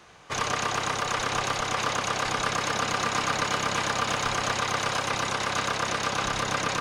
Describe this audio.
It's a sound of a big motor, who never ends.
fuel, grande